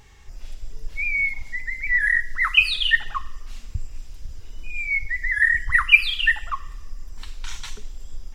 Bird Song 02
Asia, Birds, East, Jungle, Nature, South